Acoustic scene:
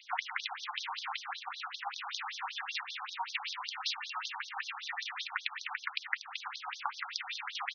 crowded indoor